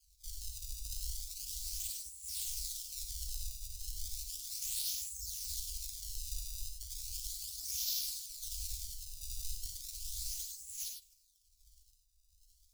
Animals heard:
Black-throated Green Warbler, Hermit Thrush, Ovenbird